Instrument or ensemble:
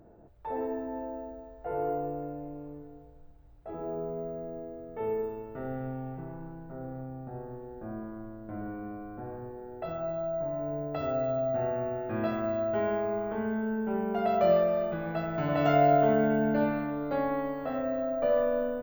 solo piano